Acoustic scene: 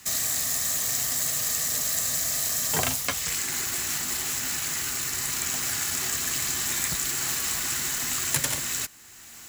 kitchen